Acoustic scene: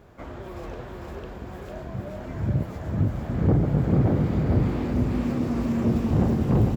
street